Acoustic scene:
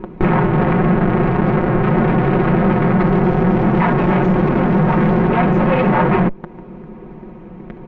subway